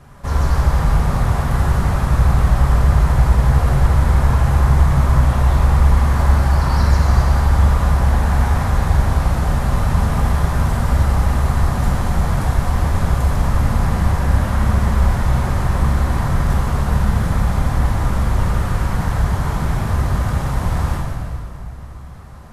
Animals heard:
Yellow Warbler